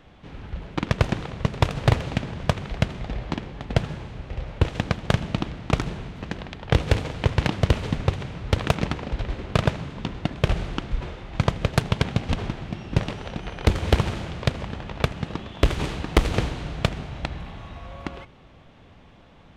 fireworks climax middle Montreal, Canada
Canada, climax, fireworks, Montreal